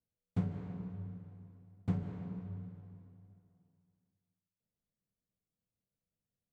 Davul(Greek ethnic instrument) Beat Recorded in Delta Studios. Double Beat.
Effect used: Arena Space designer. (Double Shot)